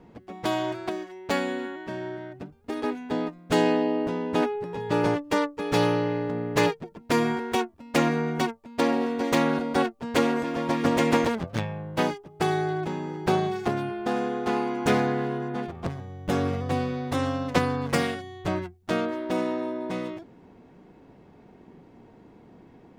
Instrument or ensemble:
acoustic guitar